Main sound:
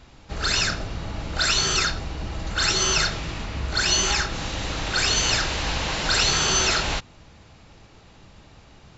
slide rail